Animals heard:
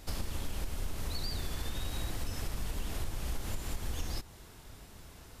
Brown Creeper, Eastern Wood pewee, Red-eyed Vireo